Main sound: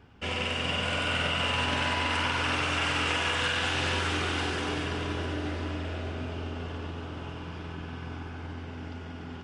truck